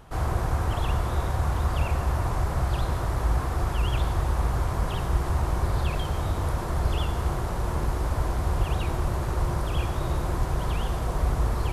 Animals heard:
Red-eyed Vireo